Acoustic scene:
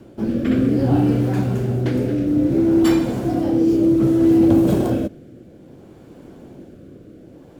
crowded indoor